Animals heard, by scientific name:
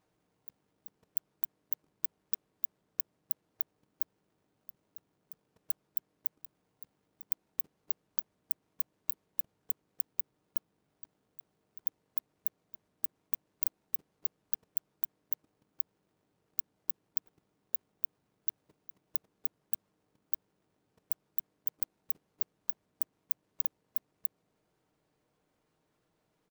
Cyrtaspis scutata